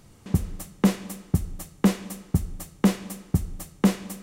Just a drum loop :) (created with Flstudio mobile)
dubstep, loop, drums, beat, 120bpm, synth